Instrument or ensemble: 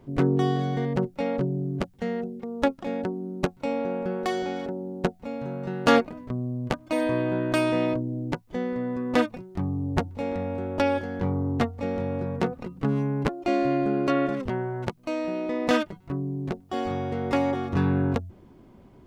acoustic guitar